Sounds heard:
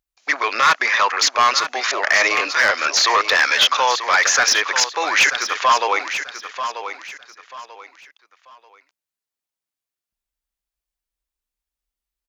male speech and man speaking, speech, human voice